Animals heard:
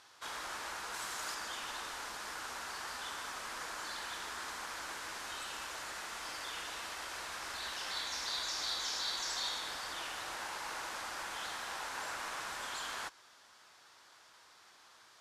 Black-capped Chickadee, Ovenbird, Red-eyed Vireo